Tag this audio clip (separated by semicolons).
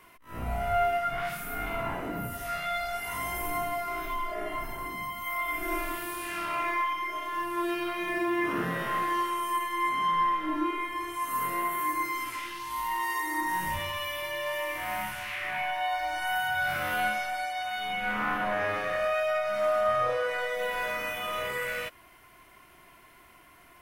synthesized; blues; guitar; rock; psychedelic; time-stretched; Zebra; metal; electric